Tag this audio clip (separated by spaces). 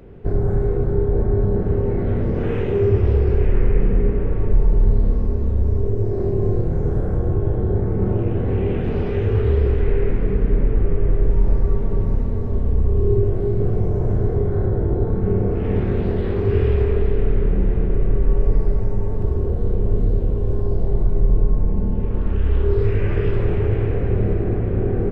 Eerie Atmosphere Ambient Scary Horror Drone Outer-Space Dark